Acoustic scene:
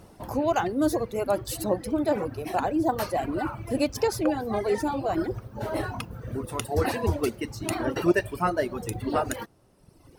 crowded indoor